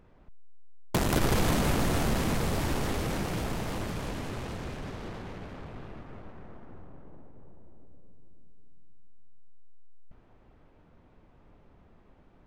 spaceship explosion10
made with vst intrument albino
shooting, future, impulsion, rumble, atmosphere, war, blast, fighting, gun, warfare, sound-design, battle, shooter, laser, energy, explosion, fire, weapon, impact, torpedo, futuristic, firing, shoot, fx, spaceship, military, noise, soldier, space, sci-fi